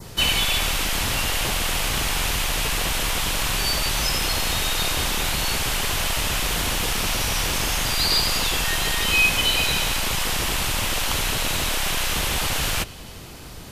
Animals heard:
Black-throated Green Warbler, Eastern Wood pewee, Hermit Thrush, Wood Thrush